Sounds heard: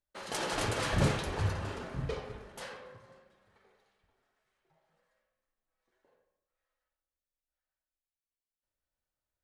crushing